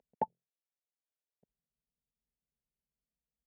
Click Generic Neutral Static Sound
UI sound effect. On an ongoing basis more will be added here
And I'll batch upload here every so often.
Static, Third-Octave, UI, SFX, Sound, Neutral, Generic, Click